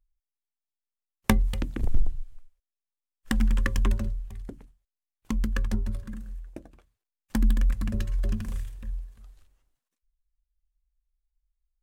Studio recording of an apple being dropped on concrete and rolling a bit.
GEAR:
Oktava MK-012
Orion Antelope
FORMAT: